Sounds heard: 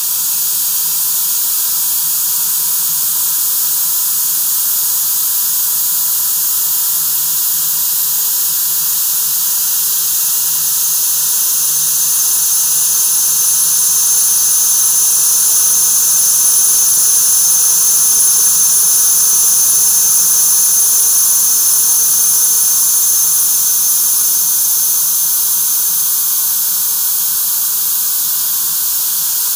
running water, toilet flushing